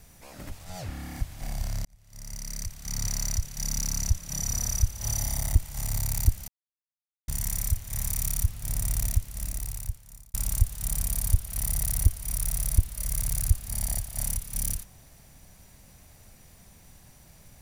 Rhythmical interference generated from a No-Input Mixer
Feedback, Interference, Loop, Mixer, No-Input